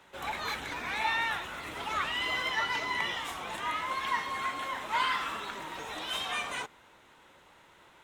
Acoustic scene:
park